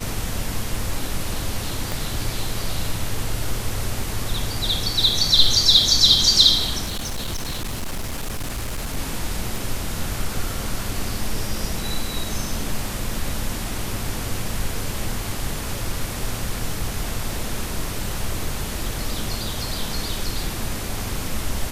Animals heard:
American Crow, Black-throated Green Warbler, Ovenbird